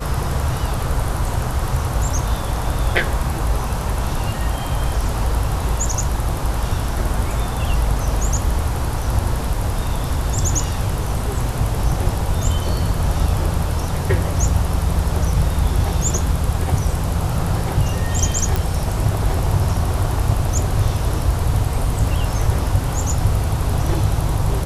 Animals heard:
Black-capped Chickadee, Wood Thrush, unidentified bird